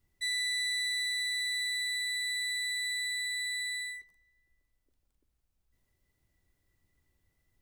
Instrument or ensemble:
accordion